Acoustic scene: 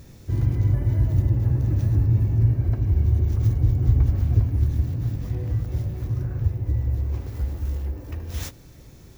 car